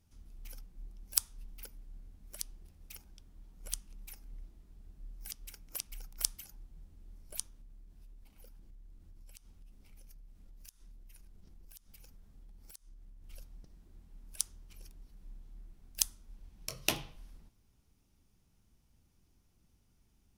Several scissor cuts
cutting, Scissors, slice, cut